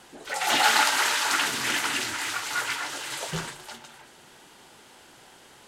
Toilet Flush
plumbing, bathroom, water, toilet, gush, flush, drip